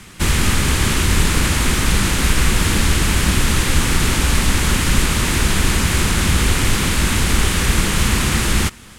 Robert Burns: The Birks of Aberfeldy.
Chorus.-Bonie lassie, will ye go,
Will ye go, will ye go,
Bonie lassie, will ye go
To the birks of Aberfeldy!
Now Simmer blinks on flowery braes,
And o'er the crystal streamlets plays;
Come let us spend the lightsome days,
In the birks of Aberfeldy.
Bonie lassie, &c.
While o'er their heads the hazels hing,
The little birdies blythely sing,
Or lightly flit on wanton wing,
In the birks of Aberfeldy.
Bonie lassie, &c.
The braes ascend like lofty wa's,
The foaming stream deep-roaring fa's,
O'erhung wi' fragrant spreading shaws-
The birks of Aberfeldy.
Bonie lassie, &c.
The hoary cliffs are crown'd wi' flowers,
White o'er the linns the burnie pours,
And rising, weets wi' misty showers
The birks of Aberfeldy.
Bonie lassie, &c.
Let Fortune's gifts at randoe flee,
They ne'er shall draw a wish frae me;
Supremely blest wi' love and thee,
In the birks of Aberfeldy.
Bonie lassie, &c.
birks-of-aberfeldy, field-recording, waterfall, scotland